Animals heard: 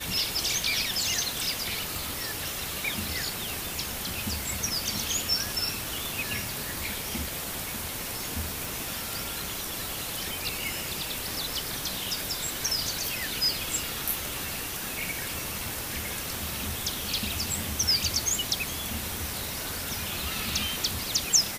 White-browed Sparrow-Weaver